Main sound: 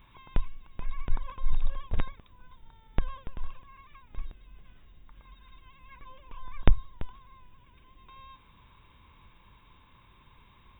mosquito